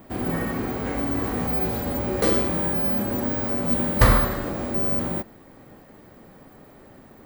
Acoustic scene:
cafe